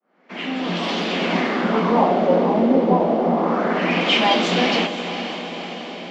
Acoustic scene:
subway